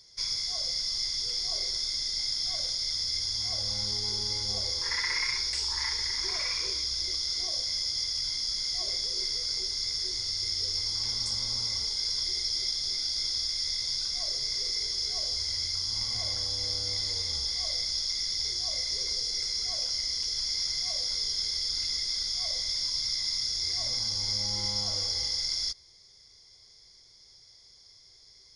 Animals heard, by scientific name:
Boana albopunctata, Physalaemus cuvieri